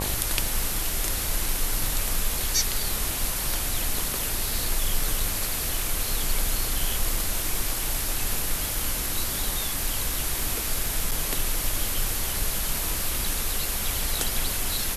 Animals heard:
Eurasian Skylark, Hawaii Amakihi